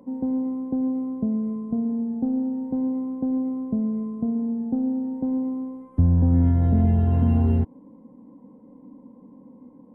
After (no drums version)
ambient, calm, chillout, choir, downtempo, drama, electronic, female, music, relaxing, romantic, singing, strings, vocals